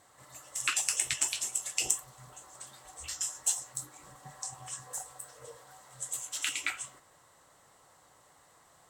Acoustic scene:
restroom